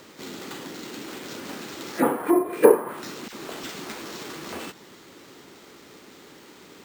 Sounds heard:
cough, respiratory sounds